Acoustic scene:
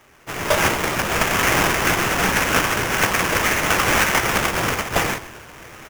kitchen